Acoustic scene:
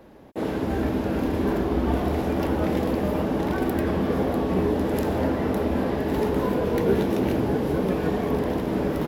crowded indoor